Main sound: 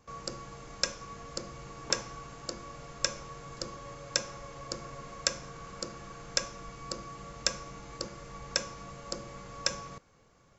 valve